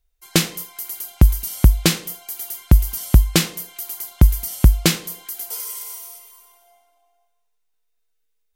Odd-Time clip 140BPM
140, electronic-music, strings, BPM, odd-time-signature, snickerdoodle